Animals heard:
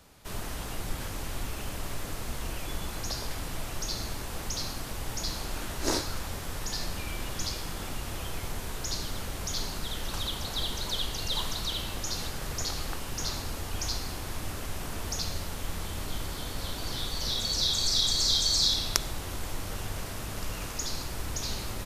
Hermit Thrush, Least Flycatcher, Ovenbird